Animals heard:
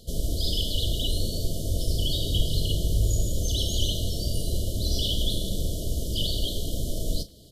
American Crow, Brown Creeper, Eastern Wood pewee, Hermit Thrush, Red-eyed Vireo